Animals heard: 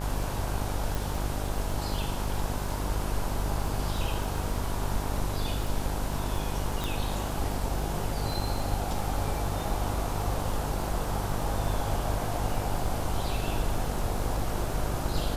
Blue Jay, Broad-winged Hawk, Red-eyed Vireo